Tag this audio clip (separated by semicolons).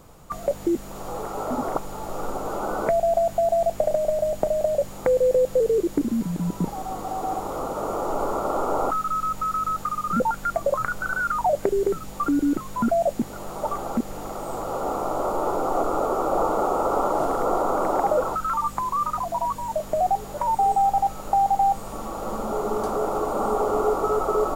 morse; Twente; tunning; radio; dare-28